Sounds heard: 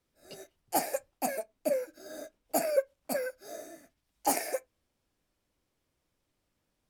cough, respiratory sounds